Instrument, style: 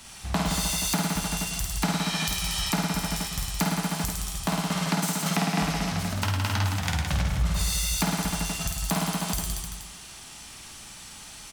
drum kit, rock